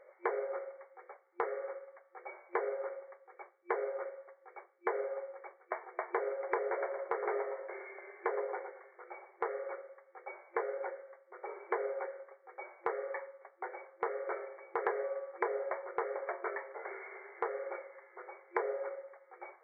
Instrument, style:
drum kit, soul